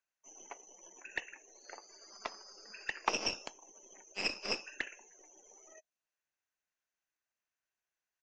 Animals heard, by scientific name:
Dendropsophus minutus, Leptodactylus podicipinus, Physalaemus albonotatus